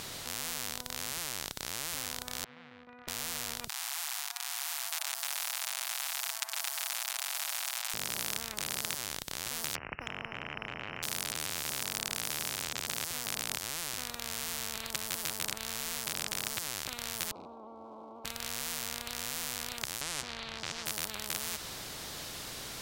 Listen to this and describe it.
Your body is investigated by the unknown while you are sleeping
sleep, unknown, body